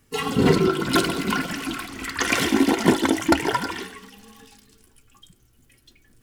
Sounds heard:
toilet flush, gurgling, domestic sounds and home sounds, water